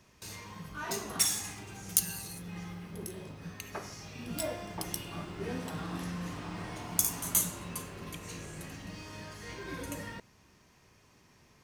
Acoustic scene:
restaurant